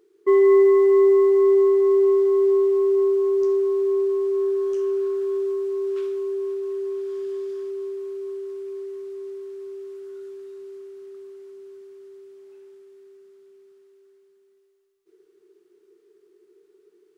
mono bell -7 G 16sec
Semi tuned bell tones. All tones are derived from one bell.